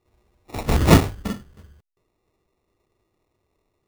Door Open 1
Wooden Door Open Opening
door, opening, open, wooden